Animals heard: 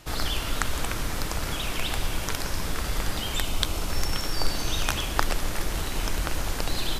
Black-throated Blue Warbler, Black-throated Green Warbler, Red-eyed Vireo